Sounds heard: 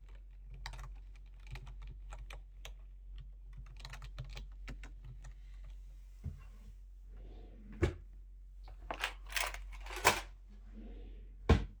keyboard typing, wardrobe drawer open close